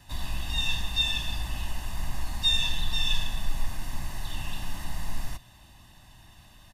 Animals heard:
Blue Jay, Ovenbird, Red-eyed Vireo